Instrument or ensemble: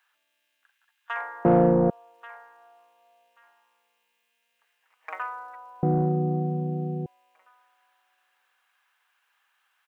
electric guitar